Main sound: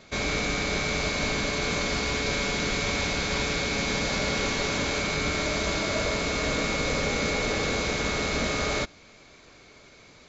pump